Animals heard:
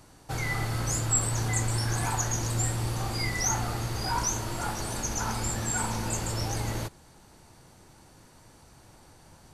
Chestnut-capped Brushfinch, Yellow-backed Oriole